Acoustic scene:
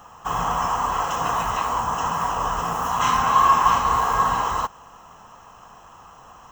park